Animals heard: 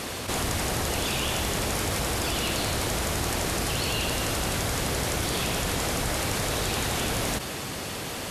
Red-eyed Vireo